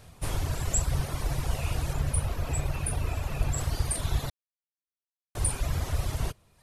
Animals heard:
unidentified bird